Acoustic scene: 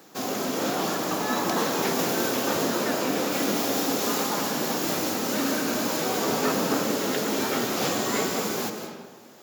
restaurant